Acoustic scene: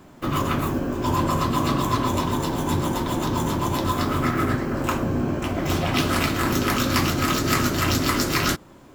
restroom